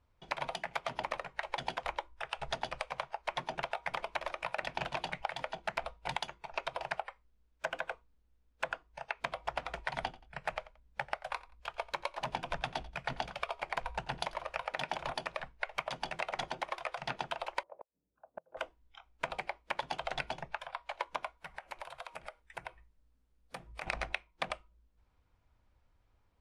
Typing sounds: PC-1600 XT keyboard
Typing test of a PC-1600 keyboard. Switches are (probably) Mitsumi KCM. I have done my best to eliminate the sound of the stabilizer wires but the space bar is difficult and I haven't been able to silence it.
keyboard, keystroke, mechanical, type, typing, vintage